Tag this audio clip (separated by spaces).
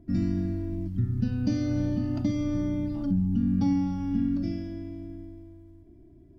acoustic calm charisma guitar